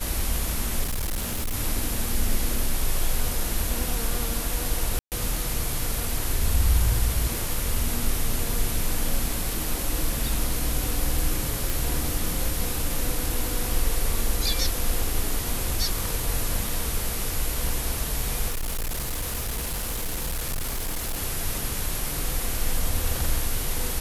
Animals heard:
Hawaii Amakihi